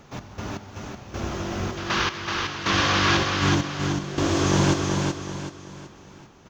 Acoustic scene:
street